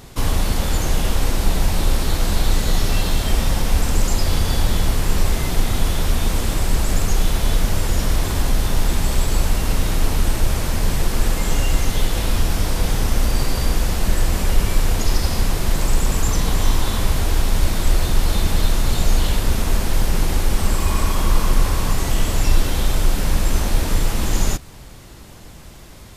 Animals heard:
Black-capped Chickadee, Black-throated Green Warbler, Hermit Thrush, Ovenbird